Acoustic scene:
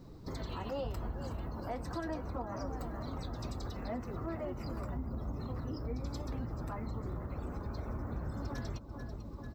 park